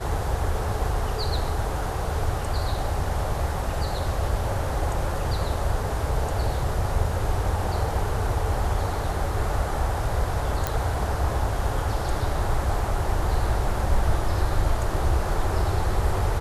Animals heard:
American Goldfinch